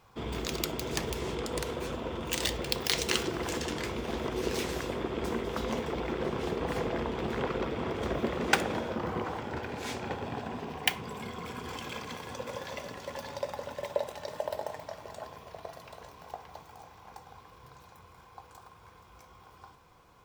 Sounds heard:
coffee machine, running water